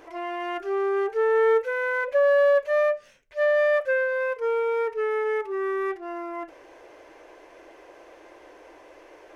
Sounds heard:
wind instrument and woodwind instrument, musical instrument, music